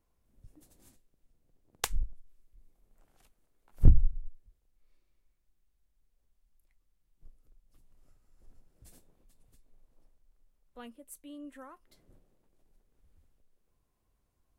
Blankets on off bed
windy thump of blankets hitting a bed